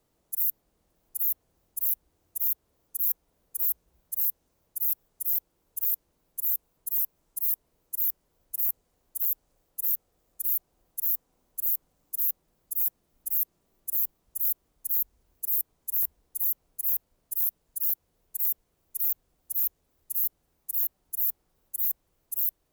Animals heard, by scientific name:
Ephippiger diurnus